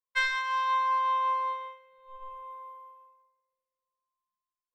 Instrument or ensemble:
psaltery